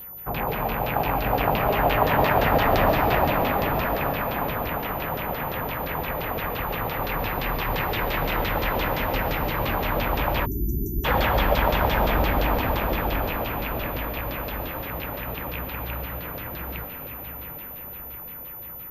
Ambient Ciutat Nit Plasa Mons